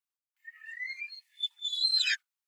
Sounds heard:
squeak, door, domestic sounds and home sounds